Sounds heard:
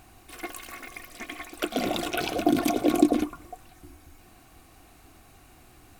toilet flush, domestic sounds and home sounds